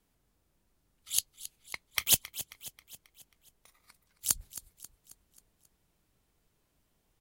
sharpening a knife